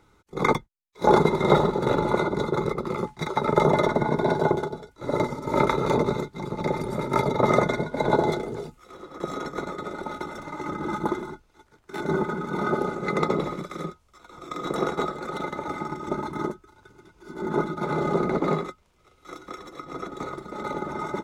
stone tile dragging friction scrape m10
Scraping heavy stone tiles against each other. Recorded with Sony PCM m10
heavy, scrape